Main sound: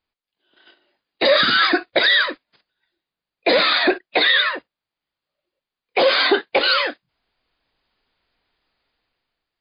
cough